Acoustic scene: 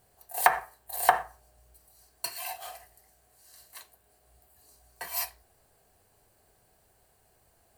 kitchen